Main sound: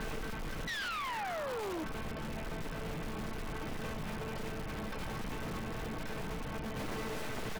valve